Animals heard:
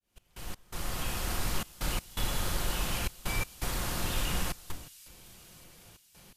Red-eyed Vireo